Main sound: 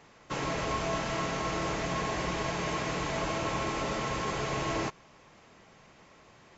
fan